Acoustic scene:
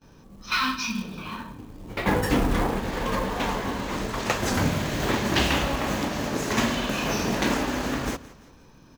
elevator